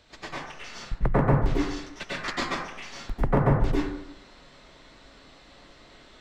crunchy beat
Crunchy little beat, pretty dirty and distorted sounding.